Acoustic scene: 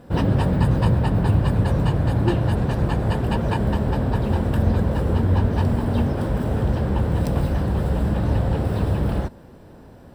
residential area